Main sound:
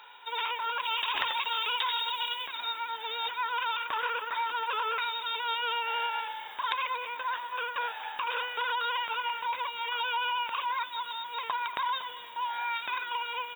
mosquito